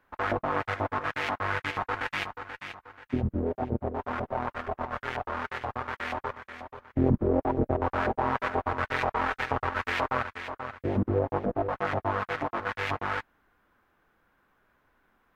prologue02 loop
A simple loop for my game 'Don't want to be an Eyeraper'
game-development, intro, loop, mystic